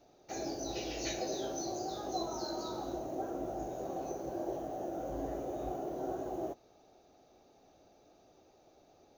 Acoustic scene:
park